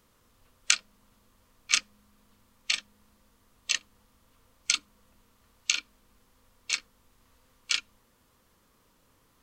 A clock ticking. can be used for ambience, mouse-over/clicking, or whatever.